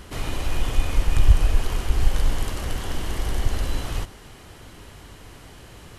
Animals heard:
Tufted Titmouse